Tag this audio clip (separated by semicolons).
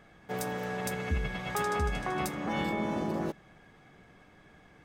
Soundscape; Beat; Glitch